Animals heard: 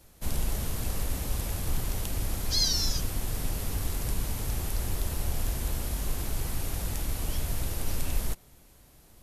Hawaii Amakihi, Red-billed Leiothrix